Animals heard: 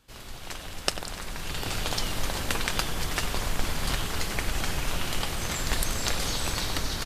Blackburnian Warbler